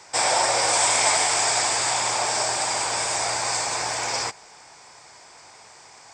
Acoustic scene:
street